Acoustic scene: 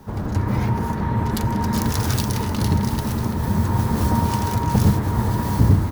car